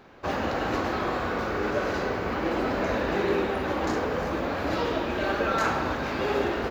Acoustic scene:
crowded indoor